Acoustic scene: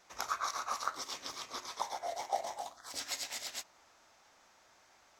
restroom